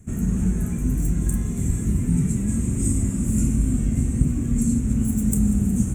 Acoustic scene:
street